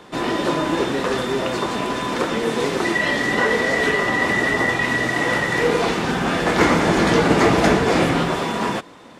London Underground- Baker Street to Piccadilly Circus
Late-night journey on the tube between Baker Street and Piccadilly Circus tube stations. Train arriving and departing, door sounds and beeps, in-train announcements. Recorded 18th Feb 2015 with 4th-gen iPod touch. Edited with Audacity.
ambiance, ambience, arrive, bakerloo, beeps, close, depart, doors, field-recording, london, london-underground, open, oxford-circus, people, piccadilly-circus, regents-park, talk, tube, tube-station, underground